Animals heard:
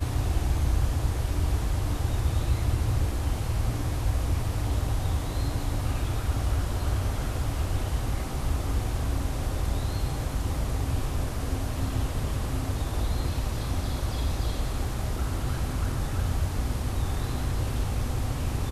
American Crow, Eastern Wood-Pewee, Ovenbird